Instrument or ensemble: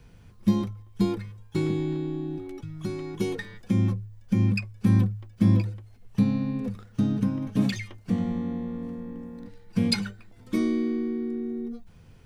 acoustic guitar